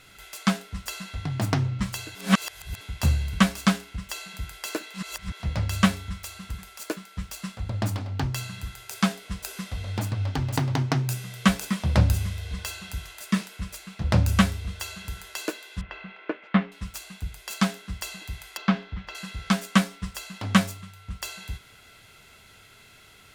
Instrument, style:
drum kit, latin